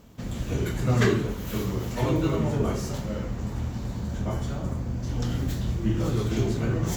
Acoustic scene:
restaurant